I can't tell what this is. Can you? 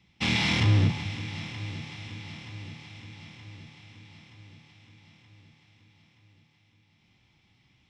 Guitar intune 3 all used in Kontakt sample library